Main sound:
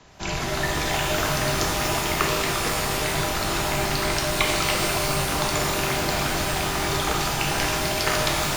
pump